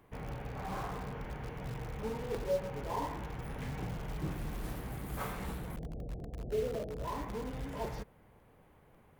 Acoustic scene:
elevator